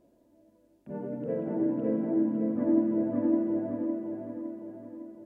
dnb progression 5 (consolidated)
cool chord thing i made in fl studio
atmospheric, reverb, chord